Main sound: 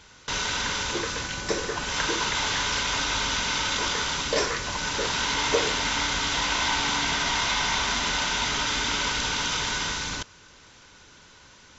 pump